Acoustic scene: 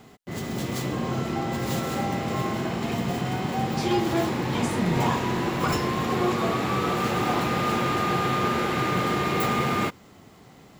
subway